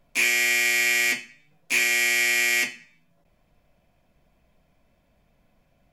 SND Dive Alarm
Alarm! Dive imideately!
alert, dive